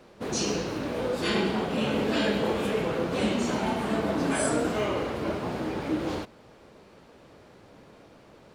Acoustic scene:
subway station